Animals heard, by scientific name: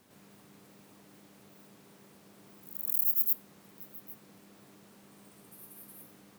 Callicrania ramburii